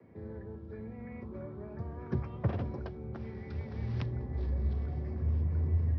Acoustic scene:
car